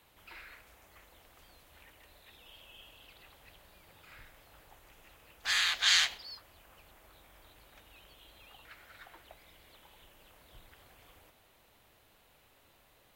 Närhi raakkuu, kevät / A jay croaking in the forest, other birds in the bg
Närhi ääntelee, metsä. Taustalla muita lintuja.
Paikka/Place: Suomi / Finland / Raasepori, Snappertuna
Aika/Date: 17.04.1999
Bird, Field-Recording, Finland, Finnish-Broadcasting-Company, Forest, Linnut, Lintu, Luonto, Nature, Soundfx, Spring, Tehosteet, Yle